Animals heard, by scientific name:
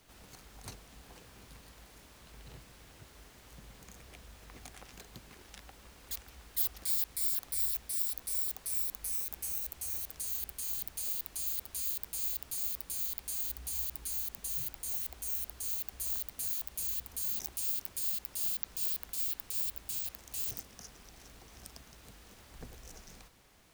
Isophya kraussii